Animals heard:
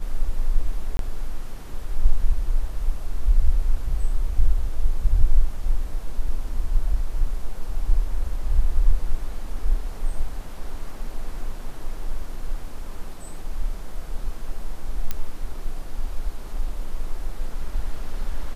White-throated Sparrow